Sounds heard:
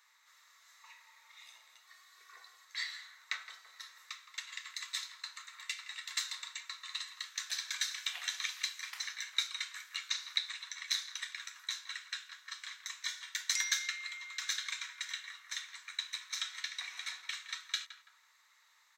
cutlery dishes, keyboard typing, phone ringing